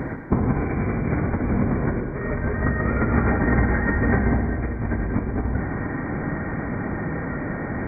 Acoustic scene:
cafe